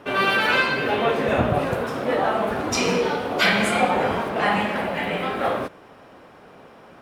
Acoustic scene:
subway station